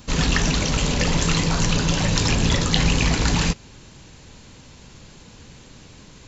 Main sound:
pump